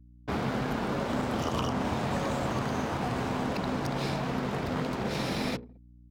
Please Excuse the sirens and me cursing about the sirens in the background
Recorded on a Zoom H4N Pro with a Rode NTG3
The best take I thought was the last one